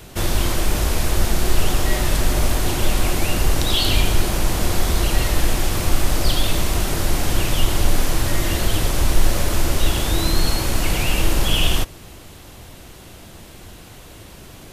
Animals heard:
Eastern Wood pewee, Red-eyed Vireo, Scarlet Tanager